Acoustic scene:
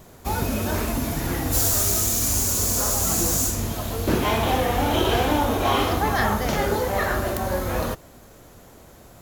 subway station